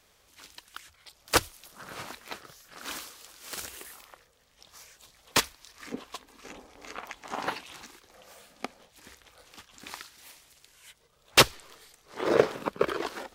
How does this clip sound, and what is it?
ZAPPA FANGO
rare sound of digging in the mud
hoe, farmers, digging, mud, muddy